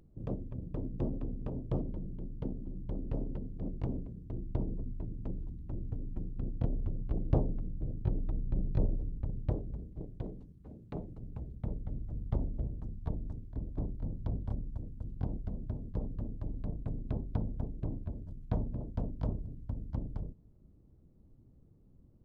Shaman Hand Frame Drumming 05
Shaman Hand Frame Drum
Studio Recording
Rode NT1000
AKG C1000s
Clock Audio C 009E-RF Boundary Microphone
Reaper DAW
percs, drums, shamanic, shaman, percussion, drum, hand, bodhran, sticks, frame, percussive